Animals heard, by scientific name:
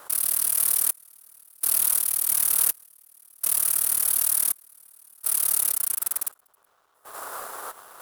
Bradyporus dasypus